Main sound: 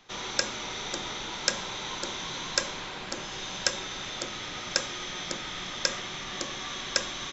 valve